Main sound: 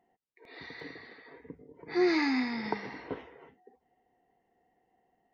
sigh